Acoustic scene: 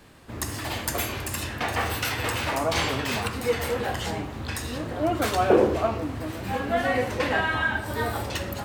restaurant